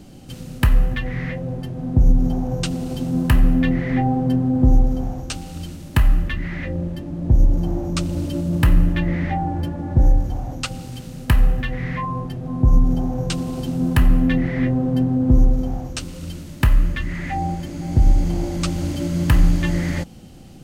Dark Chillout (loop)
This moody but relaxing downtempo loop might come of use for your
thriller and horror videogames
gaming, experimental, videogame, drama, downtempo, chillout, atmosphere, thriller, ambience, horror, pad, soundtrack, creepy, ambient, music, strings, suspense, dark, movie, cinematic, game, film, relaxing, loop